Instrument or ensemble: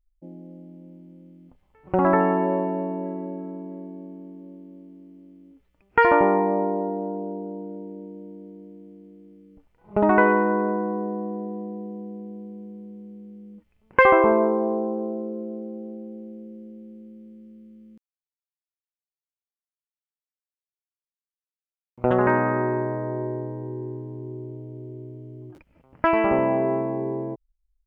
electric guitar